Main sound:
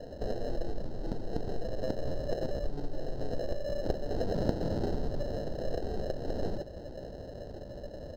mosquito